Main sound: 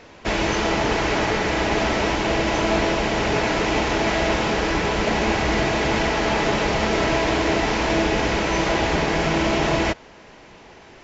fan